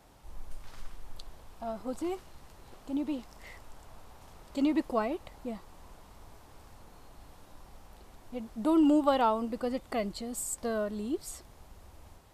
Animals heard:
Black-throated Green Warbler